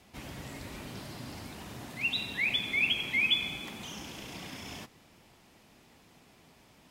birdsong in moss valley
The sound of birds including the song thrush and blackbird in Moss Valley near Sheffield.
ambiance, ambience, ambient, atmosphere, bird, birds, bird-song, birdsong, blackbird, field-recording, forest, jordanthorpe, moss-valley, nature, sheffield, song-thrush, songthrush, south-yorkshire, spring, thrush, walk, yorkshire